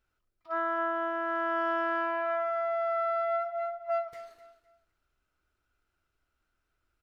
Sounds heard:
wind instrument and woodwind instrument, musical instrument, music